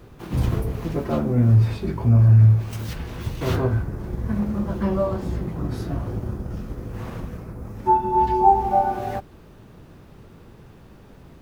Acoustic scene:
elevator